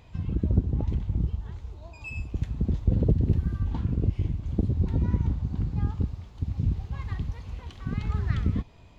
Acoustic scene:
residential area